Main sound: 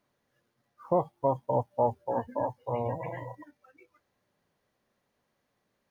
laughter